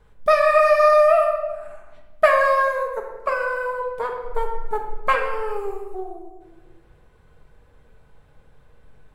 21-Posible Musica
Foley practice music with voice
Foley, music, practice, sensual, voice